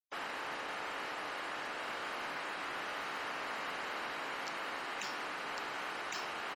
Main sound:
valve